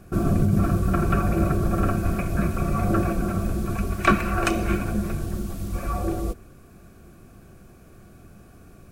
tower-guy-01 2007-09-15
Part one - Piezoelectric contact transducer secured to a stranded cable guy wire supporting a radio tower. The guy wire is probably 100-150 feet long, tower is about 250 feet high. You will hear sounds traveling through the long steel elements of the wire and also the tower as well. There a strobe light on the very top of this tower. When it flashes, it makes small, mechanical noise that travels through the entire tower and all the guy wires. You can hear this as a 'pinging' sound. I also plucked the guy wire like a guitar string. This is how they made the famous sound effect in Star Wars. Since Steel is a dispersive medium, the sounds start high in frequency and then fall to low frequency. Piezo element directly connected to line input (Not mic input) of a Marantz PMD660
guy-wire, piezoelectric, tower